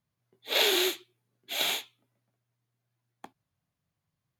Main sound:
sniff